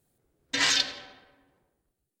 Metal scrape 1
Recording of metal scraping against a cement surface.
metal, steel, scrape